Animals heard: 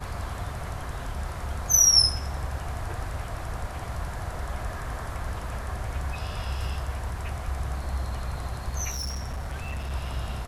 Red-winged Blackbird